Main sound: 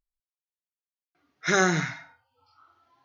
sigh